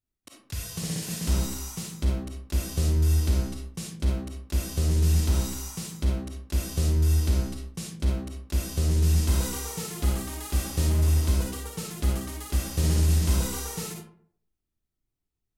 Little piece of music for crazy scene :)
Best regards!
electronic, loop, music, song